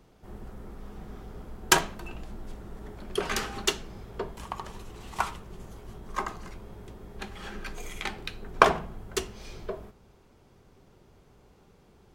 This is the sound of setting a ceramic mug on the metal plate of a Keurig coffee maker, hitting "brew" and letting it do its magic. Recorded with a boom microphone onto a P2 card via a Panasonic HVX200 digital video camera.